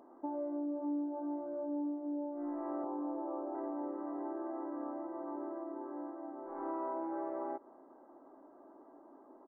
Some reverb soaked chords
chords, distant, strumed